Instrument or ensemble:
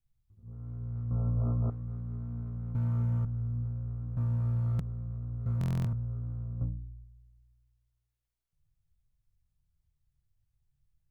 contrabass